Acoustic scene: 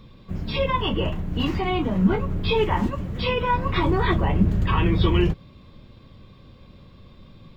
bus